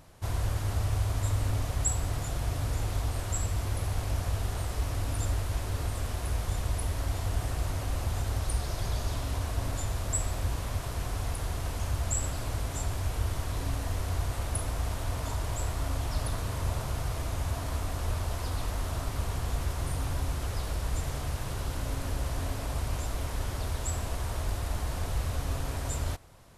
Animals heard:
Black-capped Chickadee